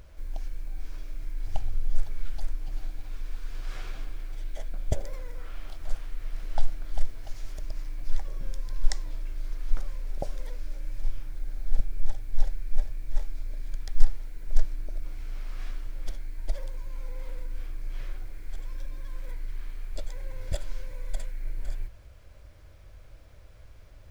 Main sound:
mosquito